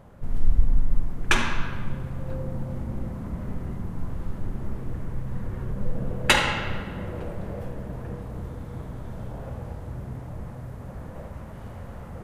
zoom h4n - santa fe new mexico - southside near the 14 and 25 interchange.